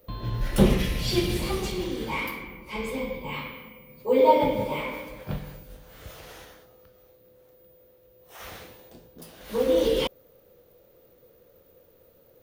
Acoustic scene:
elevator